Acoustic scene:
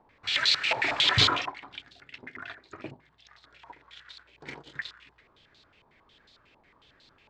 kitchen